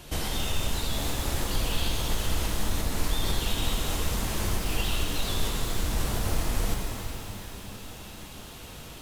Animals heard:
Hermit Thrush, Red-eyed Vireo